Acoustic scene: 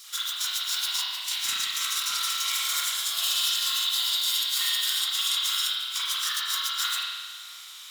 restroom